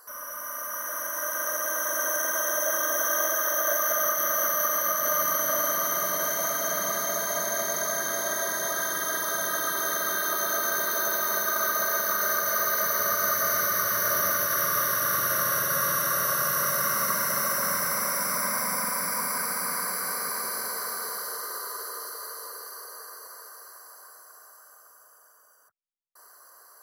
Chitter ambiance5
While working on the Creature in da cave sound effects, I somehow came up with this. At fist I thought it wouldn't turn out so well, but when I herd it, I said to myself THIS IS AWESOME!!! And then I new I had created something wonderful. This sample is PERFECT for tense moments in haunted houses, and sneaking around in alien ship corriders. Enjoy!!
ambiance, chitter, creepy, drama, horror, shiver, spine, spine-tingling, tense, tingling